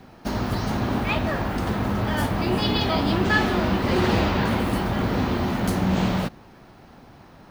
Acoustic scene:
park